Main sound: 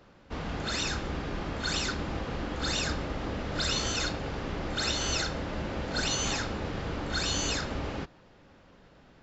slide rail